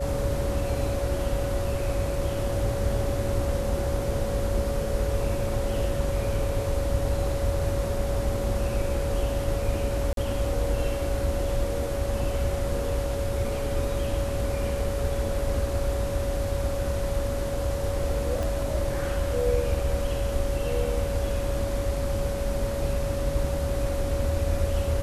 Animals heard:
Mourning Dove